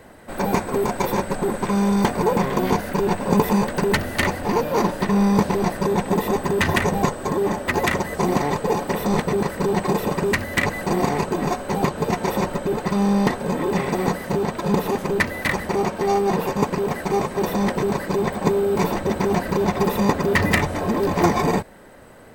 VINYL PLOTTER
electric, robot, abstract, sci-fi, 90